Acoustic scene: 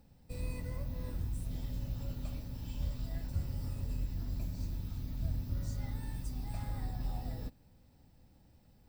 car